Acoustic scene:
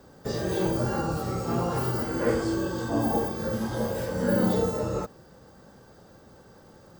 crowded indoor